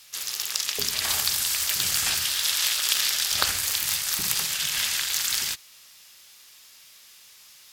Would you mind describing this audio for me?
Frying potatoes and stirring.
cook, kitchen, Frying, fry, food, oil, potatoes